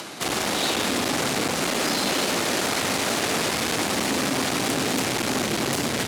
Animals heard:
Red-eyed Vireo